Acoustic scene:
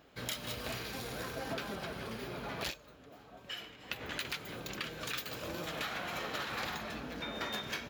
restaurant